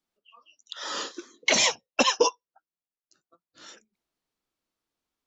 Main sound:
cough